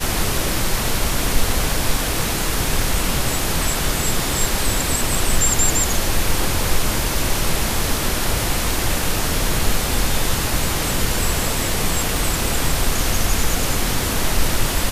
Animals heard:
Golden-crowned Kinglet, Mountain Chickadee